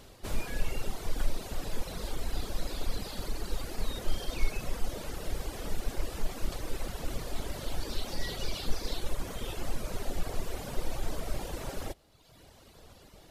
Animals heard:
Black-throated Blue Warbler, Ovenbird, Pine Warbler, Red-eyed Vireo, Wood Thrush